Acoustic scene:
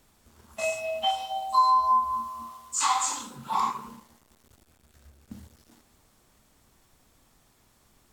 elevator